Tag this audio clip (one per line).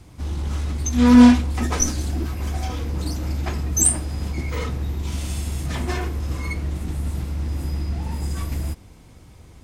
soundscape
impact
thailand
thai
metal
transport
noise
atmosphere
field-recording
transportation
screech
squeaking
ambient
grinding
train
ambience
tension
industrial